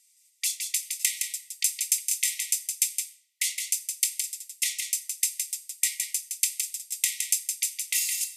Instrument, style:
drum kit, rock